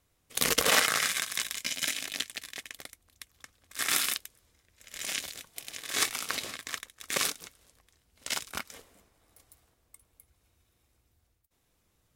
Not just a crush/crunch, but a lot of gritty movement afterward that might prove suitable for footwork in gritty conditions, as with wet, fine-gravel on hard pavement, or some such. It's actually egg-shells on tile. See the pack description for general background.
bug, crack, crackle, crunch, crush, eggshell, egg-shells, grind, grit, quash, smash, smush, squash, squish